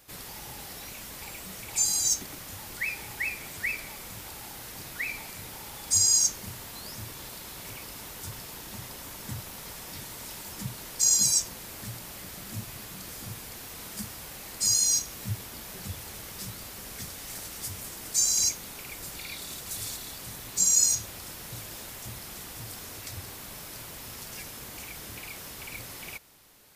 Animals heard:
Gray-backed Camaroptera, Slate-colored Boubou, Yellow-breasted Apalis